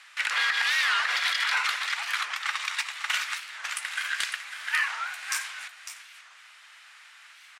Recorded with Tascam DR-44WL on 19 Nov 2019 Berlin
Supermarket checkout cash register till receipt printout and change